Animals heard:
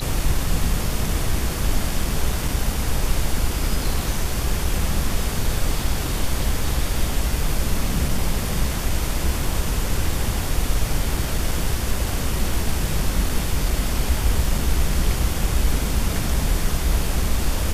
Black-throated Green Warbler